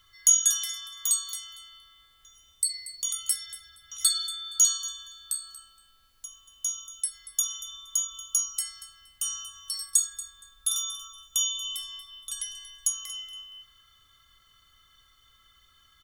Studio recorded bell microphone schoeps Ortf mixed with Neuman U87
Foley, Studio, Bells